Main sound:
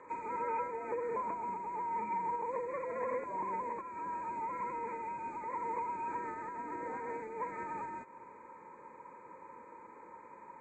mosquito